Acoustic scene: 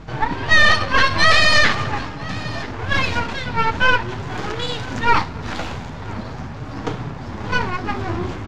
park